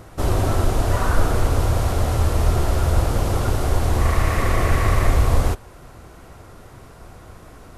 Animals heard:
Red-bellied Woodpecker, unidentified bird